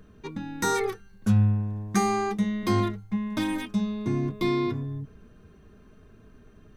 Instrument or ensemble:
acoustic guitar